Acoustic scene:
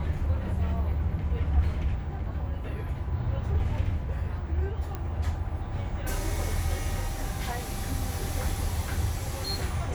bus